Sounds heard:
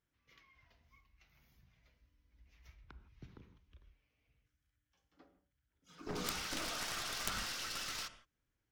toilet flushing